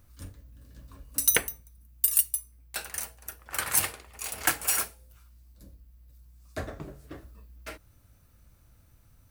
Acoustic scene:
kitchen